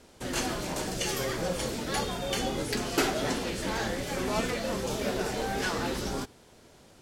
crowd int medium murmur restaurant busy buffet dishes cutlery tinkling Montreal, Canada
busy, Canada, dishes, medium, murmur